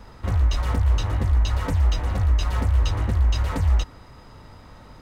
Dark Techno Sound Design 05
Dark Techno Sound Design
Dark, Design